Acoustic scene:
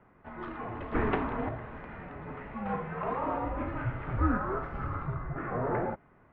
cafe